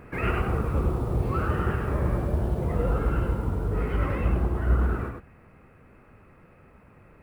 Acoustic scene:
residential area